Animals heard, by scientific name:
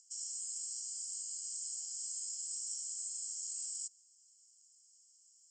Boana albopunctata, Physalaemus cuvieri